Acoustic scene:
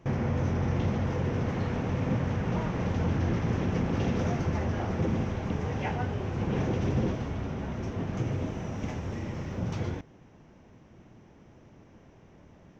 bus